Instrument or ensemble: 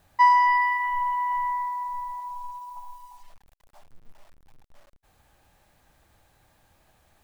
harpsichord